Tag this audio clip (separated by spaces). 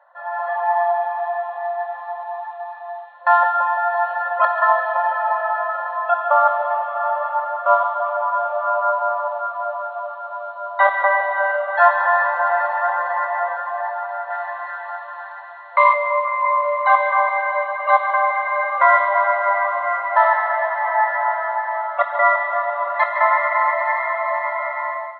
IDM lo-fi warp-label